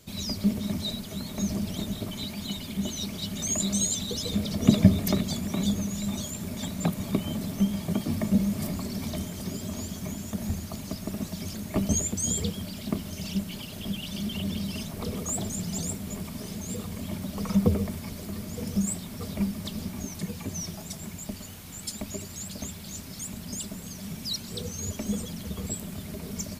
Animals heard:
Common Bulbul, Red-cheeked Cordonbleu